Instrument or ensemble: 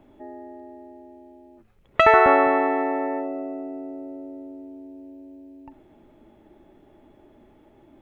electric guitar